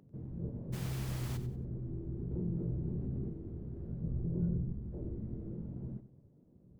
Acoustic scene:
elevator